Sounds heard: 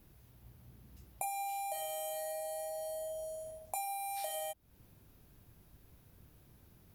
bell ringing